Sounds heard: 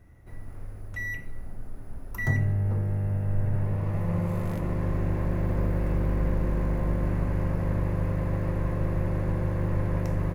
microwave oven, domestic sounds and home sounds